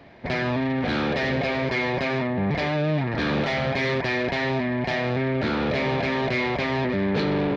C drop to D
mild distortion tone, changing from C to D with a big bend for the end.
Cchord, Dchord, Distortion, Electric, Guitar, chord, power, tremolo, vibrato